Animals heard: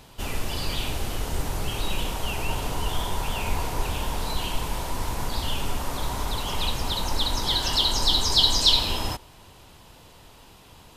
Black-throated Green Warbler, Ovenbird, Red-eyed Vireo, Scarlet Tanager, Veery